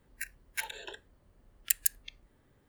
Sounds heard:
camera, mechanisms